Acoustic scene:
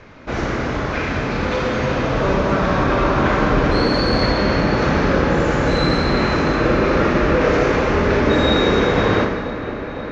subway station